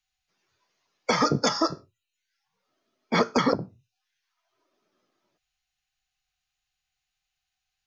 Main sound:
cough